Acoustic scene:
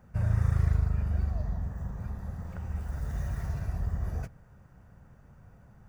car